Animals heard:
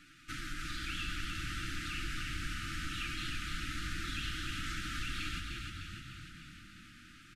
Red-eyed Vireo